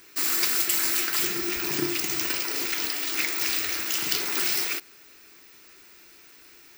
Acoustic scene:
restroom